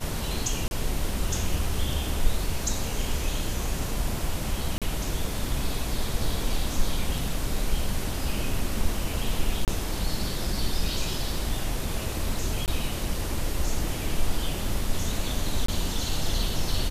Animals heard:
Black-and-white Warbler, Ovenbird, Red-eyed Vireo